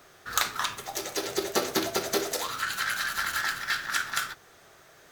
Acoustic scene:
restroom